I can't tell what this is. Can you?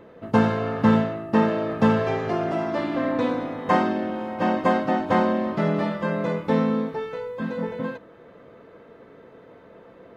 Silent Movie - Sam Fox - Hurry Music (take2)
Music from "Sam Fox Moving Picture Music Volume 1" by J.S. Zamecnik (1913). Played on a Hamilton Vertical - Recorded with a Sony ECM-99 stereo microphone to SonyMD (MZ-N707)
1920s, film, movie, piano, silent-film